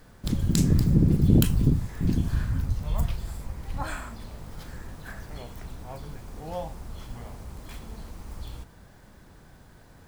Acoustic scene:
park